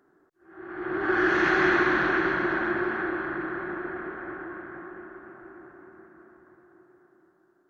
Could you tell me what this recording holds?
Perfect sound to give someone the chills! Created with AudaCity